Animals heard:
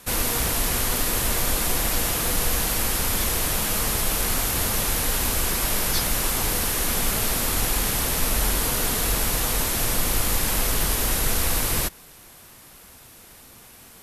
Hawaii Amakihi